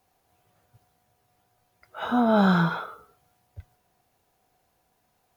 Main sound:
sigh